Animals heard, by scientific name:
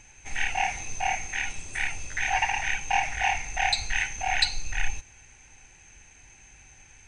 Boana raniceps, Dendropsophus nanus